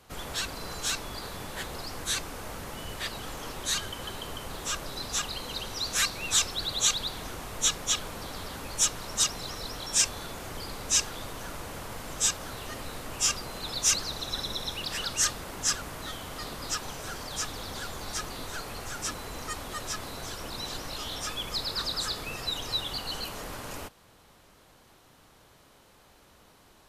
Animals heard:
Dusky Flycatcher, Green-tailed Towhee, MacGillivray's Warbler, Mountain Chickadee, Steller's Jay